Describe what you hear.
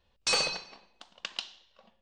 crowbar hit
glass on tin can
cellar, crowbar, hit, home, jerrycan, made, Plastic, shed, wood